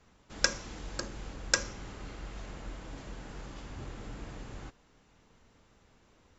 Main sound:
valve